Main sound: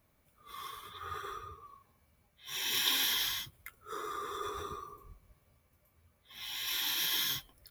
sigh